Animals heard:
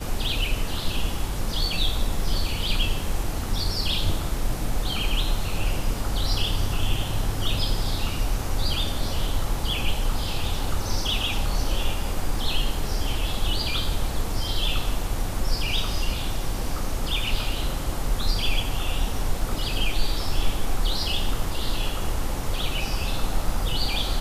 Red-eyed Vireo